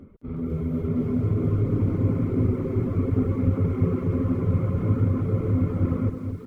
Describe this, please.
Lala short Synth Vocal Dark Chant Mystery Fantasy Loop 20200625 01
short Synth Vocal Dark Chant Mystery Fantasy Loop
Edited: Adobe + FXs + Mastered
Chant, Dark, Fantasy, Loop, Mystery, Synth, Vocal, abstract, effect, freaky, future, fx, lo-fi, noise, sci-fi, sfx, short, sound, sound-design, sounddesign, soundeffect, strange